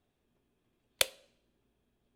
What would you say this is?
Light switch turning on on interior wall.